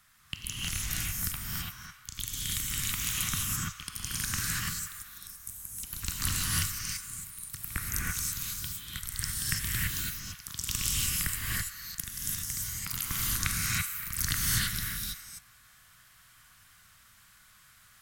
Schmatzschmatz proc
The sound of noodles (with sauce) touched by a spoon. Recorded with two RHODE NT 5 directly into a Presonus Firepod. Processed with SubBass and Reverb/Hall.
disgusting, larva, noise, noodles, processed, schmatz